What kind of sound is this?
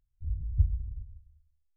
This is a heart beat that I have created and edited out of my voice.